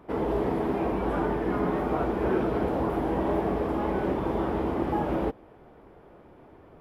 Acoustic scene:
crowded indoor